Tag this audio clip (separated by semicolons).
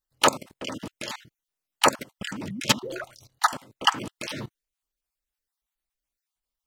4bars; loopable; bubble; 150bpm; seamless-loop; simple; rhythm; door; loop; Continuum-4; door-handle; rhythmic; bubbling; Joana